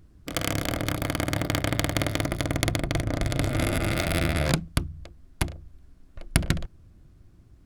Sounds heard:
squeak